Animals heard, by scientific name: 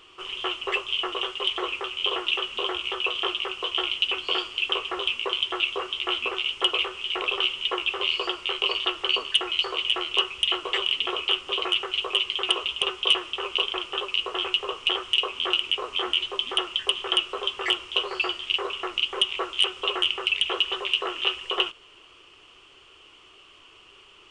Boana faber, Dendropsophus minutus, Leptodactylus latrans, Sphaenorhynchus surdus